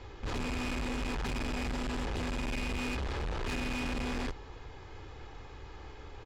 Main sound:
slide rail